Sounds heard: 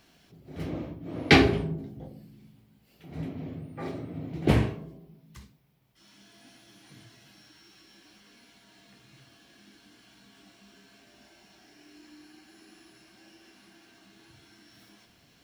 vacuum cleaner, wardrobe drawer open close